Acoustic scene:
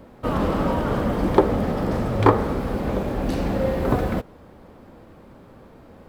subway station